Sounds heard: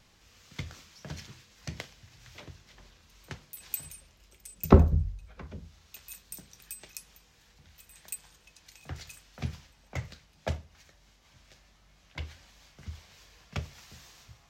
door open close, footsteps, keychain